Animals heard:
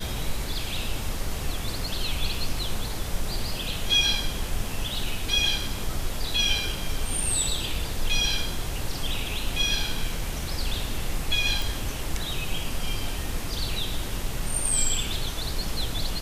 American Robin, Blue Jay, Common Yellowthroat, Red-eyed Vireo